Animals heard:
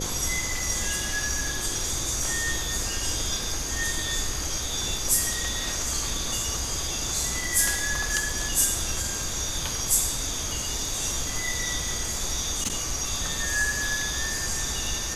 Amazonian Pygmy-Owl, Bartlett's Tinamou